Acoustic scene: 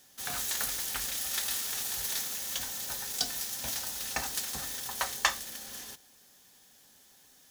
kitchen